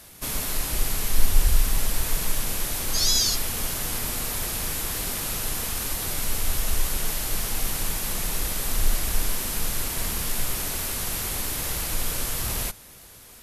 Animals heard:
Hawaii Amakihi